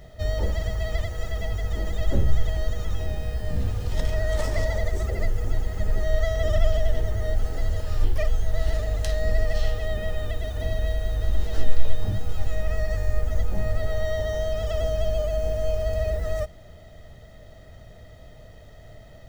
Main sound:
mosquito